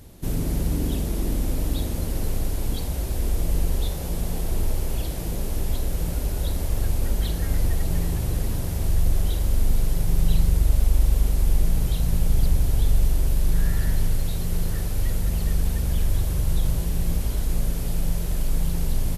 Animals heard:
House Finch